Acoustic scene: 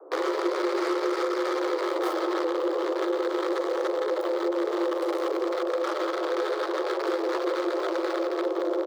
residential area